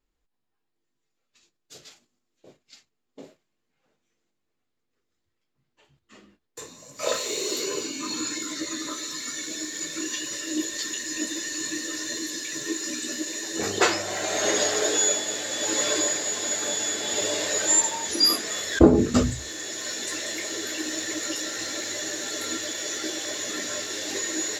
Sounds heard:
door open close, running water, vacuum cleaner